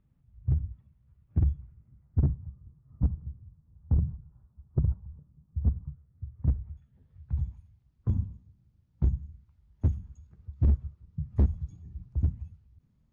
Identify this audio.
Godwalking [SLOW]
Horror, Terror, Halloween, Freaky, Atmosphere, Evil, Scary